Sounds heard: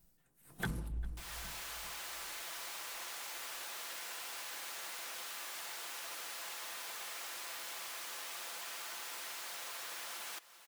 door, wood, domestic sounds and home sounds